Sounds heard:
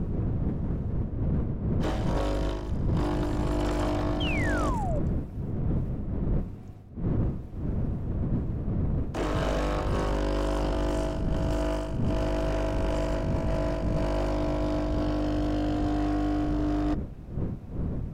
coffee machine